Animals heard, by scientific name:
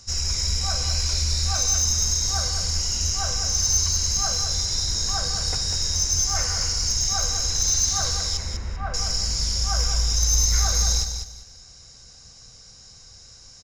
Physalaemus cuvieri